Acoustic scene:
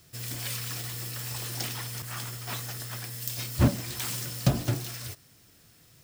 kitchen